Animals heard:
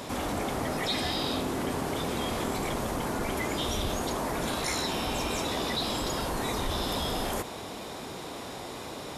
Common Grackle, Red-winged Blackbird